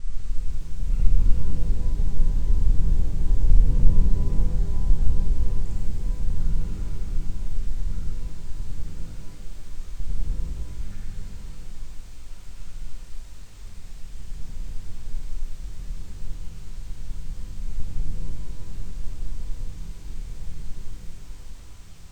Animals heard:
Band-rumped Storm-Petrel